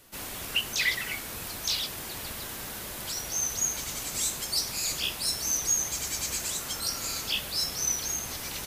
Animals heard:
African Gray Flycatcher, Common Bulbul, White-browed Sparrow-Weaver